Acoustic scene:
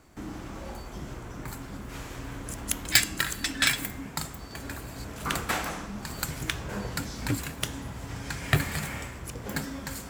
restaurant